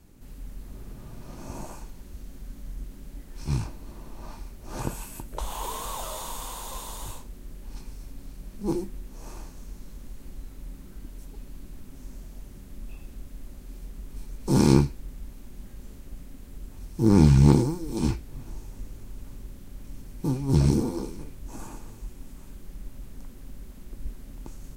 Snoring , snoring with stuffy nose
Snoring Sound Effect with stuffy nose.
You are welcome to use this sound effect.
You can check out more of my sound effects by